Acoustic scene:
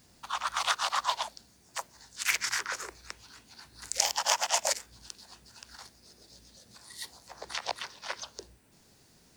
restroom